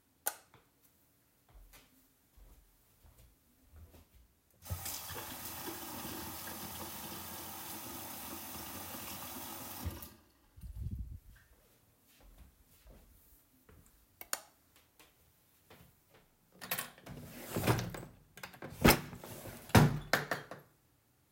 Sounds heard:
footsteps, light switch, running water, wardrobe drawer open close